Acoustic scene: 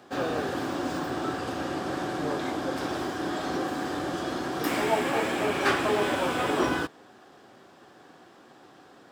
subway